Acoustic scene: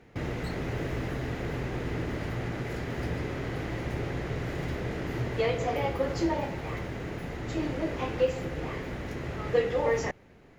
subway